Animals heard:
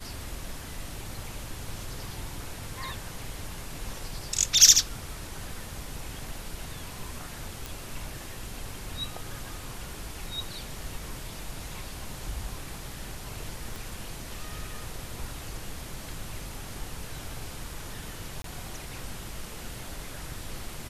Pygmy Batis, Red-backed Scrub-Robin